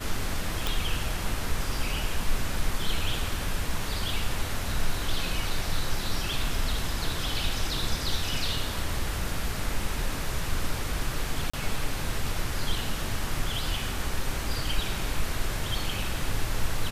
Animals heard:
Ovenbird, Red-eyed Vireo